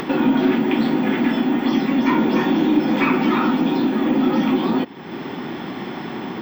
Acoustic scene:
park